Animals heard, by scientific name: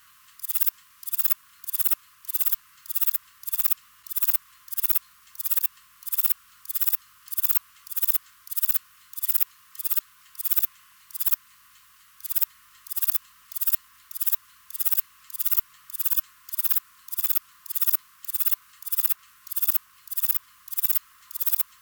Platycleis albopunctata